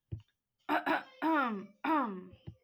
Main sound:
throat clearing